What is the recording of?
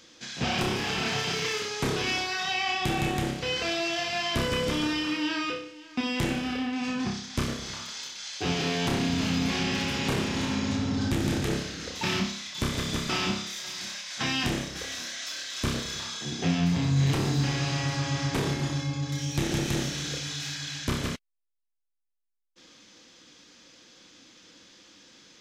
Improvisation with electric guitar and electronics based on the rondeña flamenca
electric, electronics, flamenco, guitar